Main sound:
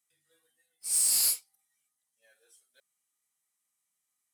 sniff